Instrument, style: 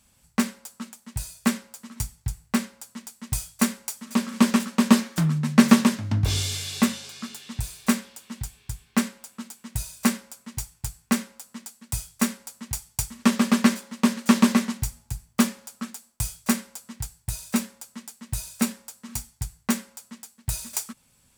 drum kit, funk